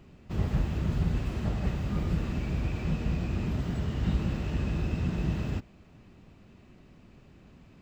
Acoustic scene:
subway